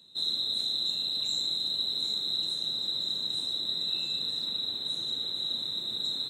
An ambient field recording from the cloud forest near Monteverde Costa Rica.
Recorded with a pair of AT4021 mics into a modified Marantz PMD661 and edited with Reason.